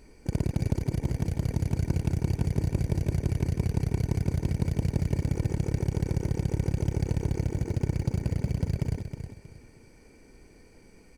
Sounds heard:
drill, power tool, tools